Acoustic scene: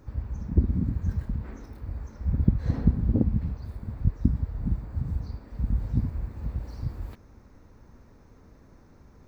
residential area